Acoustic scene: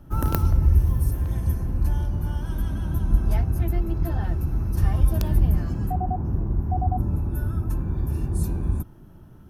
car